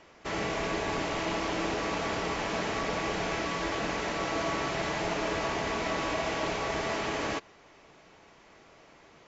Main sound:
fan